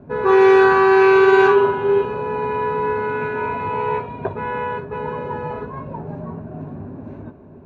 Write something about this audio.
auto horn honks angry close echo car blocking road to take passenger slowly Gaza 2016
honks, horn, close, angry, echo, auto